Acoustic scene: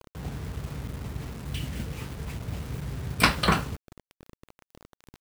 kitchen